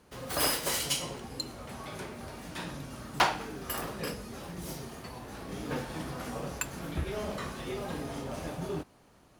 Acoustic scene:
restaurant